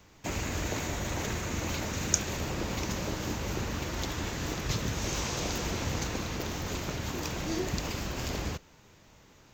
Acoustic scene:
street